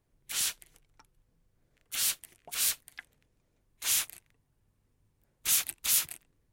Sprayer zilch single and twice.
Mic: Pro Audio VT-7
ADC: M-Audio Fast Track Ultra 8R
zilch, water